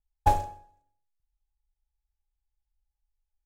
STAB 012 mastered 16 bit from pack 02
A short electronic sound, usefull as percussion sound for a synthetic drum kit. Created with Metaphysical Function from Native
Instruments. Further edited using Cubase SX and mastered using Wavelab.